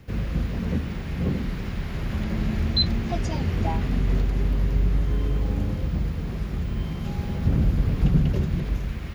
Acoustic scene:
bus